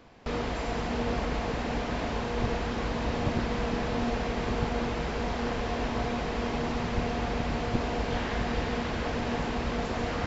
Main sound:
fan